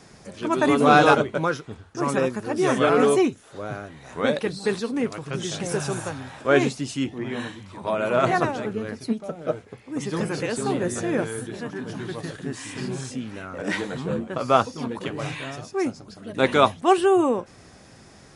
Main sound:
speech